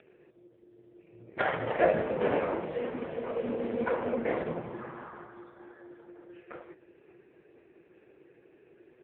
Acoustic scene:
elevator